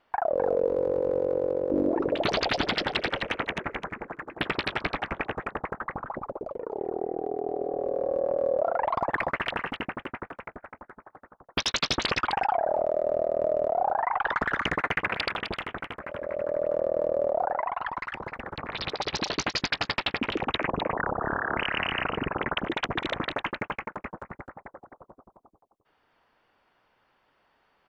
Warped Warblard
Someone left the space faucet on, thus anti-gravity droplets.